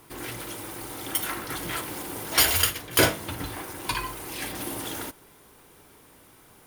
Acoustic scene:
kitchen